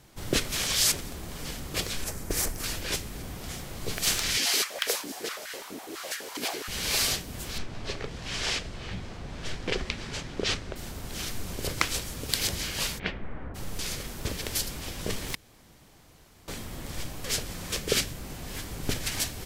lino 03b slippers shuffle threshold
Shuffling on linoleum: slippers. Recorded with a ZOOM H2 in a basement of a house, normalized with Audacity.